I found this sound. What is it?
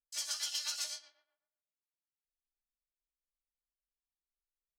Mechanical creature saying something
mechanic, creature